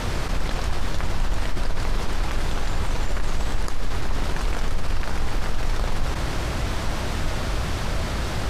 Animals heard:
Blackburnian Warbler